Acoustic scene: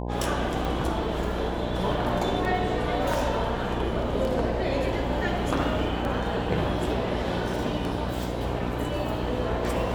crowded indoor